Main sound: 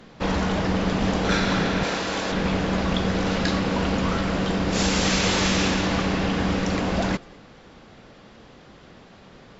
pump